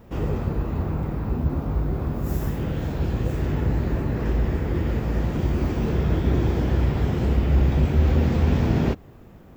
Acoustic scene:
residential area